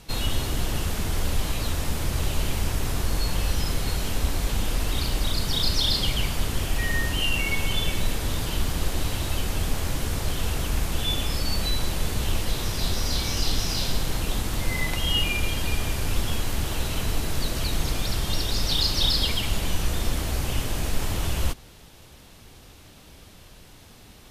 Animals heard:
Hermit Thrush, Indigo Bunting, Mourning Warbler, Ovenbird